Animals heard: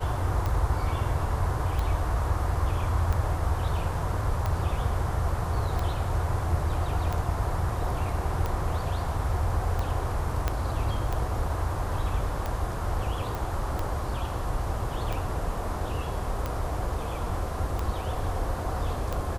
Red-eyed Vireo